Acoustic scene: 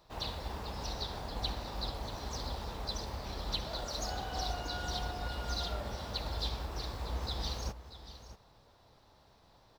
park